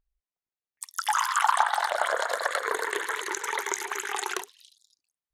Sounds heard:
fill (with liquid), liquid